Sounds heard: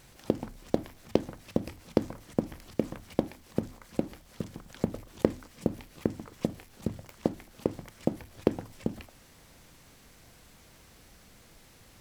run